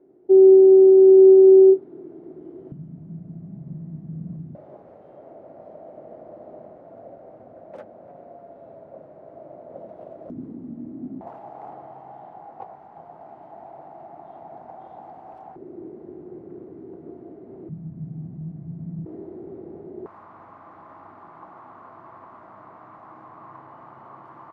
Car interior traffic 1
Sounds recorded from roads of Mumbai.